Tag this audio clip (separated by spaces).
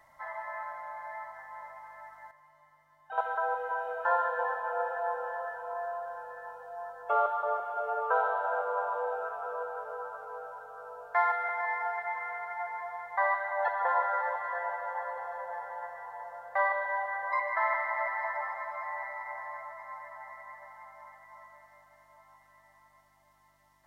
IDM lo-fi warp-label